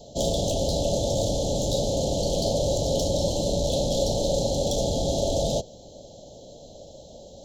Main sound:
pump